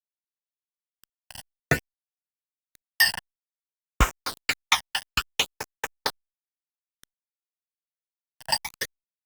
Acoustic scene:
kitchen